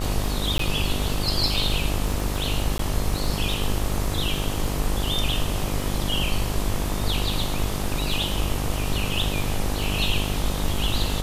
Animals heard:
Black-and-white Warbler, Eastern Wood pewee, Red-eyed Vireo, White-throated Sparrow